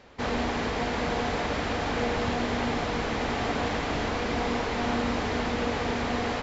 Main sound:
fan